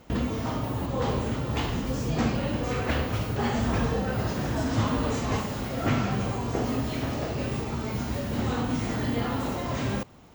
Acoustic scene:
crowded indoor